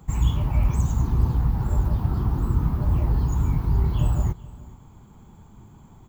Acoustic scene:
park